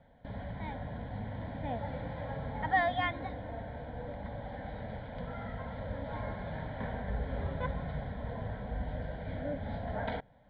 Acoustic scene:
crowded indoor